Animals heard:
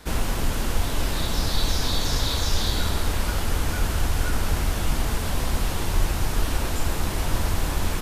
Ovenbird